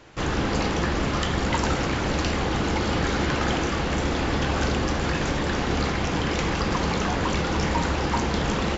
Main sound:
pump